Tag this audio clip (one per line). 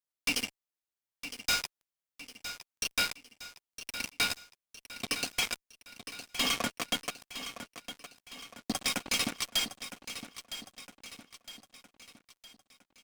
home-recording
ableton-live
field-recording